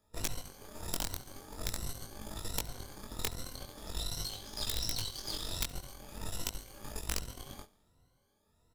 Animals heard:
Ovenbird, Red-eyed Vireo, Scarlet Tanager